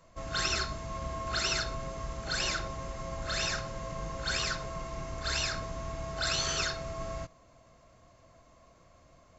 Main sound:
slide rail